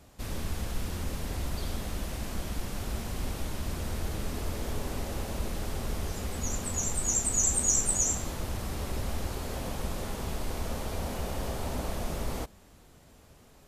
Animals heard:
Black-and-white Warbler, Yellow-bellied Flycatcher